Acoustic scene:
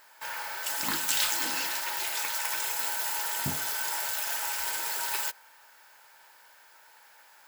restroom